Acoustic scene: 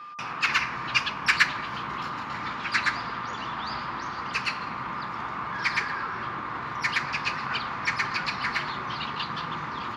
park